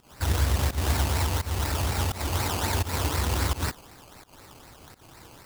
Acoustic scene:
street